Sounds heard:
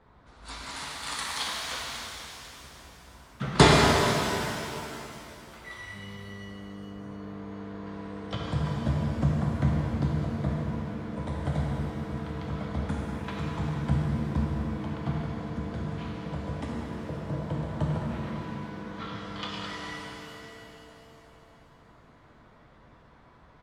keyboard typing, microwave